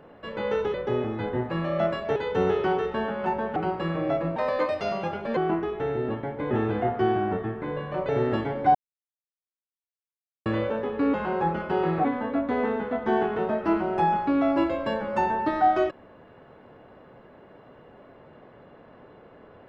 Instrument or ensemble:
solo piano